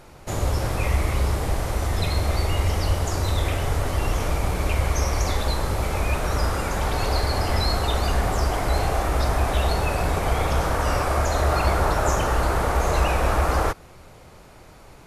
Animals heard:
Gray Catbird